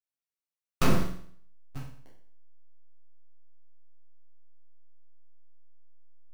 Foley- Face-Punch
Fight, Hit, Punch